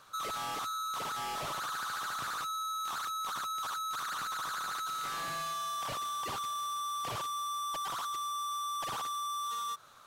this is some feedback that was recorded in the studio after we had finished recording some songs, it was just something to do, the effect pedal used in this is a 'electro-harmonix polychorus'. some interesting sounds in there